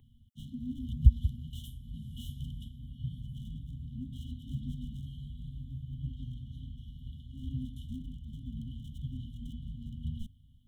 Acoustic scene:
cafe